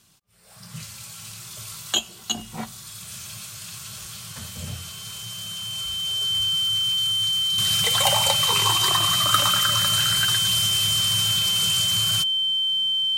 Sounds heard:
cutlery dishes, running water